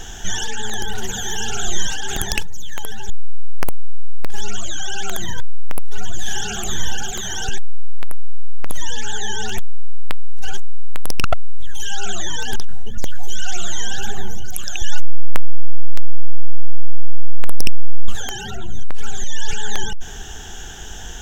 Noise Garden 21
1.This sample is part of the "Noise Garden" sample pack. 2 minutes of pure ambient droning noisescape. Clicks and cracks with some weird noises.
drone, effect, electronic, noise, reaktor, soundscape